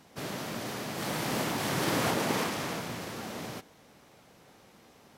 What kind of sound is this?
La Rubina's beach with surge, near of Castelló d'Empúries in Catalonia.
Zoom H2
field-recording, beach, nature